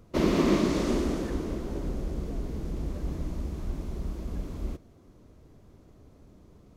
Venice Beach, California. The Pacific Ocean shortly before sundown. This sound can seamlessly loop. See my other EndlessOcean file for waves recorded slightly closer and more direct